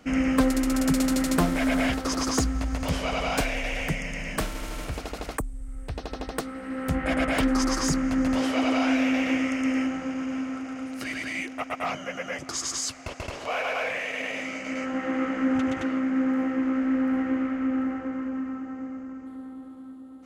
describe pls
atmospheric sample that i made with Ableton